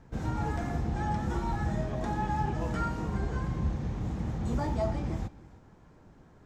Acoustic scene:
subway